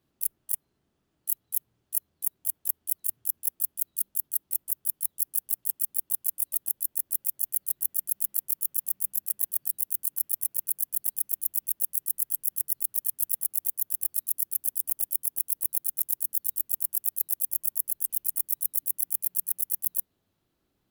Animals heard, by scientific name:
Decticus verrucivorus